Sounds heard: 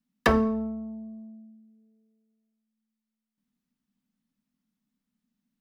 bowed string instrument, musical instrument, music